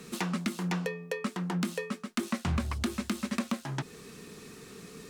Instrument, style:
drum kit, funk